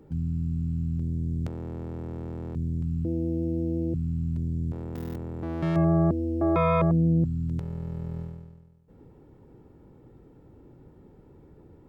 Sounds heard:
keyboard (musical), musical instrument, music